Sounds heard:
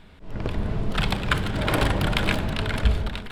computer keyboard, typing, domestic sounds and home sounds